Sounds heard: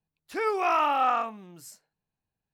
shout, human voice